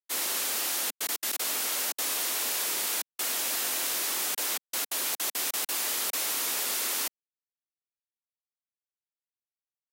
Generated white noise done in Audacity. Few muted sections simulate breakup.